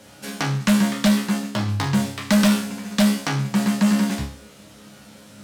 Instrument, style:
drum kit, funk